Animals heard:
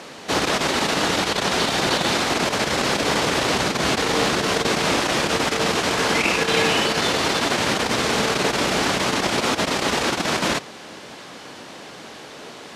Ovenbird, Swainson's Thrush